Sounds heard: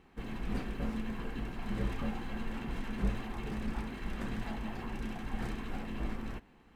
engine